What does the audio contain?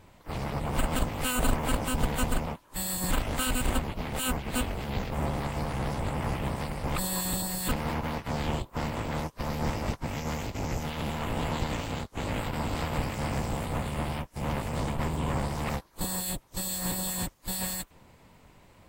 Whenever I use my USB stick, my computer always makes an awful noise. I decided to record it and see if any of you guys can make anything out of it.
To me it sounds like some sort of aliens or robots talking to each other.
The only editing done was noise removal to get rid of the fuzziness and amplification to make it a little bit louder.